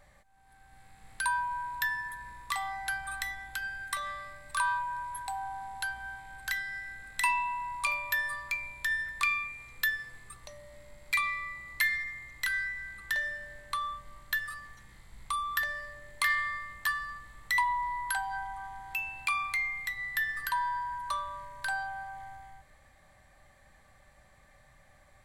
Music Box phrase
This is a small phrase from a wind-up music box that's been in my family for decades. It's over 50 years' old, probably much older. Unfortunately, I have no idea what the melody is or who wrote it. All I know is that the mechanism is made in Switzerland.